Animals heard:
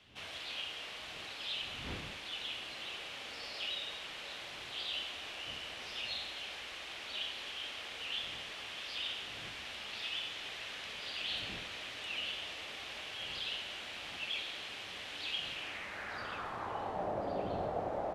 Red-eyed Vireo